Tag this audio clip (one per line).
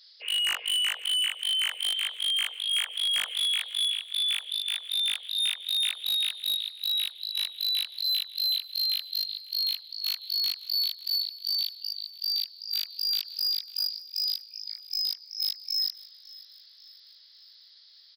abstract
freaky
glitch
hallucination
noise
scary
spooky
wave
weird